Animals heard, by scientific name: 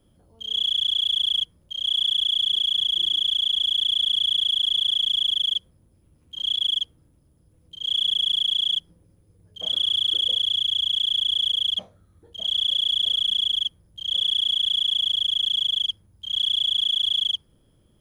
Teleogryllus mitratus